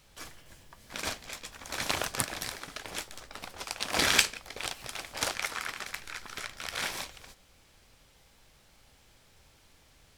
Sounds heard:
crumpling and crinkling